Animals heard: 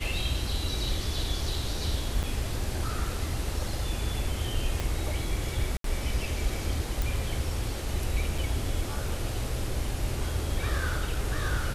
American Crow, Black-capped Chickadee, Gray Catbird, Northern Cardinal, Ovenbird